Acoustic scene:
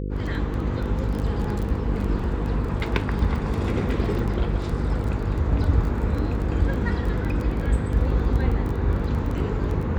park